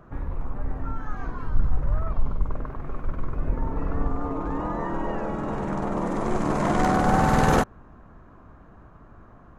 Trophy Truck and Helicopter at Baja 250
Recorded this a few years back with my tascam. The trophy truck came less than 20 feet from the recorder while a helicopter flew 40 - 50 feet above our head. Dust was everywhere and engines were roaring.
1000, 250, baja, by, desert, engine, fly, helicopter, horse, horsepower, offroad, power, racing